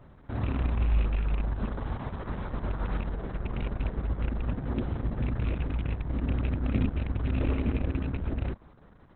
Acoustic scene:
bus